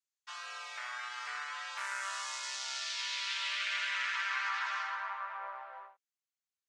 Short, resonant logotone or ident sound. Sounds like something that might appear along with a video bumper before an early 80's PBS program.